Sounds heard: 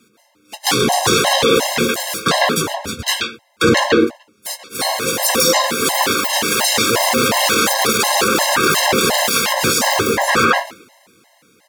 door open close, footsteps, wardrobe drawer open close